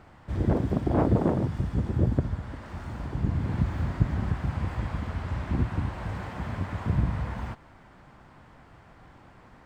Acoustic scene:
street